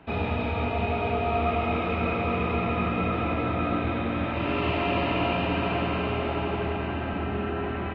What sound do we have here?
ambient sounds 13
Scary ambient sounds... almost musical, perfect for a horror scene in a movie or a game. Try morphing it further by reversing and/or time-stretching it!
Fully made with a 7-string electric guitar, a Line 6 Pod x3, and delicious amounts of post-processing, sampling and VST effects :D
alien, ambience, ambient, background, creepy, dark, drone, effect, fear, film, filter, fx, game, guitar, guitareffects, horror, illbient, lovecraftian, monstrous, movie, scary, soundesign, soundtrack, spooky, suspence, suspense, terrifying, terror, texture, thrill